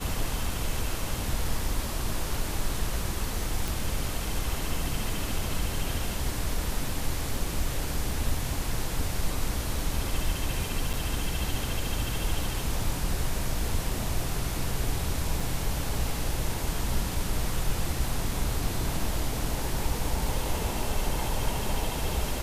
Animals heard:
Red-breasted Nuthatch